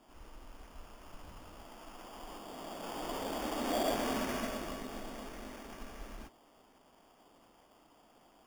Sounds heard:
bus, motor vehicle (road), vehicle